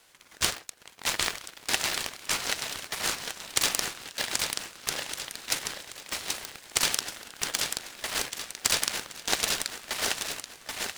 walking on river gravel (small stones) from a very close perspective.
EM172 (on shoes)-> Battery Box-> PCM M10.